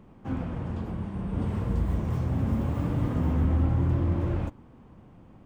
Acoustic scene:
bus